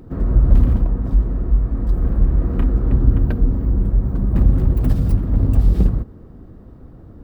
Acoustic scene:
car